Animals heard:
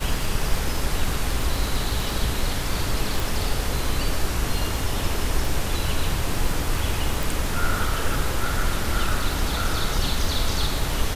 American Crow, Ovenbird, Winter Wren